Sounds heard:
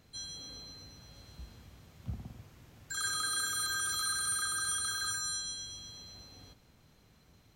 phone ringing